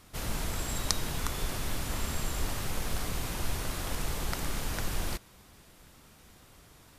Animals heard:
Black-capped Chickadee, Cedar Waxwing